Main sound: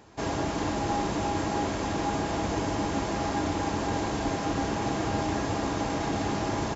fan